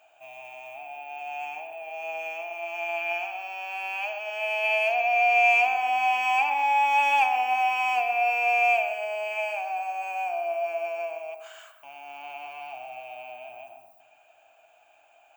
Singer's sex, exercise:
male, scales